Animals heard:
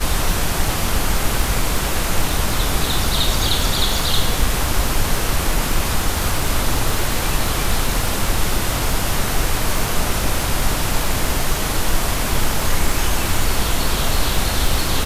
Black-throated Green Warbler, Blackburnian Warbler, Ovenbird